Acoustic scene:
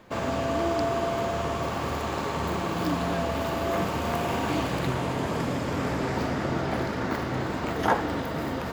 street